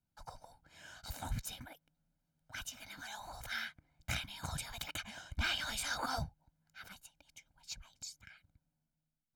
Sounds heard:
whispering, human voice